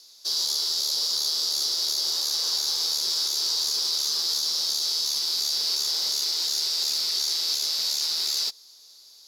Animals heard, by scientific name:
Megatibicen pronotalis